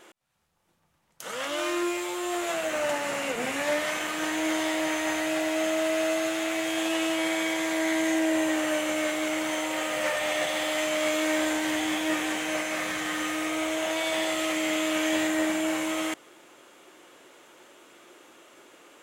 Handheld Blender
A mono recording of blending vegetables in a pan to make a soup. Rode NT4 > FEL battery pre-amp > Zoom H2 line in
blender, cooking, liquidiser, macerator, mono, soup